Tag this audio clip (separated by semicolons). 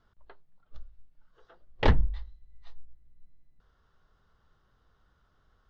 bang; car; close; door; outside; shut